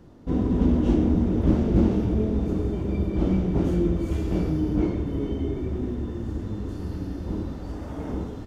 london-aldgate-east-tube-station-train-arrives-and-departs
Stereo recording of a train arriving and departing at Aldgate East tube station, and another train departing on the other track. London Underground trains have rubber wheels and a characteristic kind of rumble. The doors open and close automatically. Faint tannoy announcement in the background, and a couple of electronic warning tones when the doors open and close. Aldgate East station is huge but has a surprisingly 'dry' and 'dead' acoustic so that it is very quiet when the trains have gone.
Recorded on a Zoom H2 recorder, front microphones, 90 degree separation. No amplification or equilisation on this sample.
field-recording, london, london-underground, railway, trains